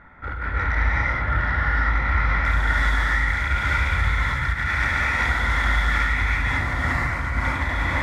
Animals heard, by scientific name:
Gryllotalpa vineae